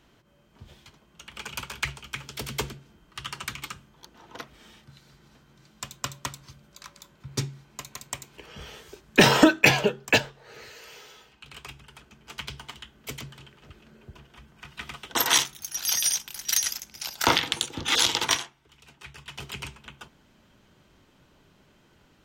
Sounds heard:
keyboard typing, keychain